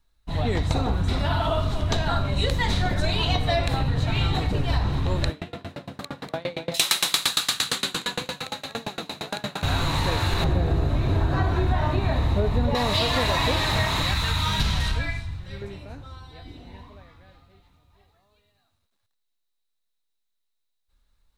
Spaceshuttle boarding, door closes
The okeechobee county fair. I board the space ship, and the door closes. Field recording, via plextalk ptp1 internal microphones.
compression, door, engine, dizzy, engines, music, air-compressor, people